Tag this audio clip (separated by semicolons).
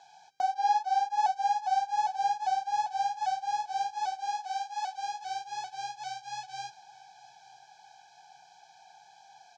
synthesiser; sample; sound; fx